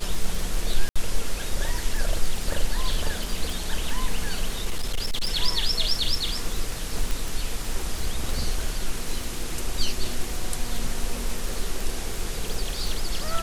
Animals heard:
Chinese Hwamei, Erckel's Francolin, Hawaii Amakihi